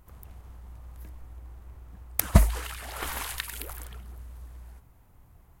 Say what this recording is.
stone in the water 080117-002 drop
stone in the water recorded in zoom H4n
water, field-recording, nature, sea, zoom, waves, ambient, stone, drop